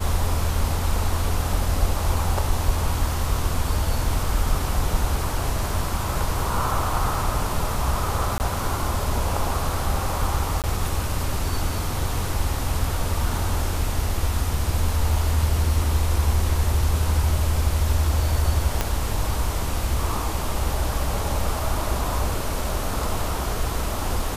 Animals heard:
Black-throated Green Warbler